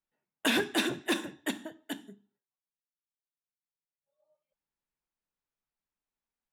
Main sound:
cough